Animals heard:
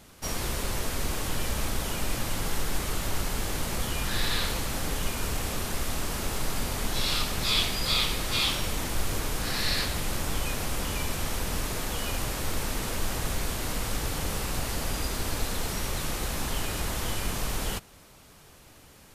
American Robin, Steller's Jay, Townsend's Warbler